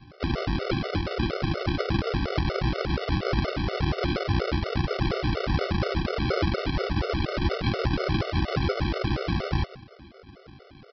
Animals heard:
Eastern Wood-Pewee, Great Crested Flycatcher, Veery